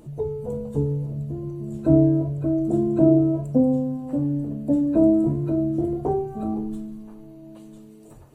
An upright piano phrase, and a ticking wall clock.
Recorded by Sony Xperia C5305.